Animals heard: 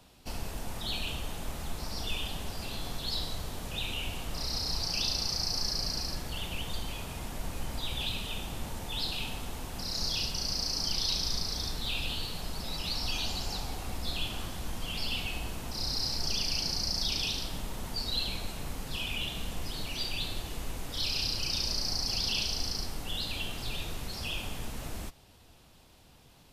Chimney Swift, Chipping Sparrow, Red-eyed Vireo